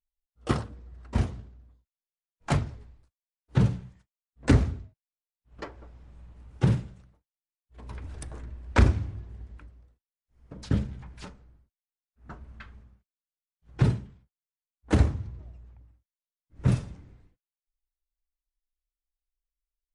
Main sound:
car